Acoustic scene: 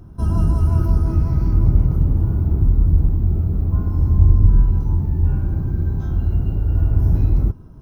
car